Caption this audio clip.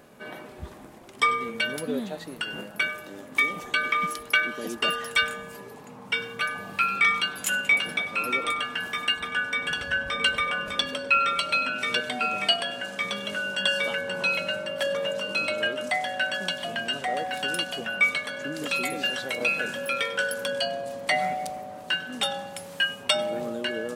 Xylophone played in the distance by two musicians. This was recorded in El Konvent, Berga, Catalunya with a Zoom H4n Pro. (17-03-2017)